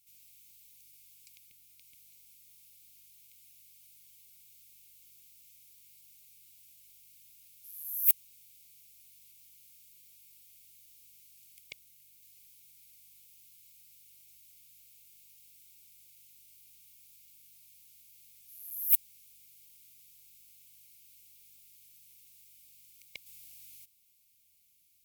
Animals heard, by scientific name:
Poecilimon affinis